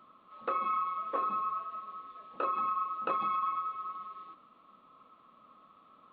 piano vell montseny7 P8170246 29-10-2010
the more high notes in the same old piano.
old, montseny7, piano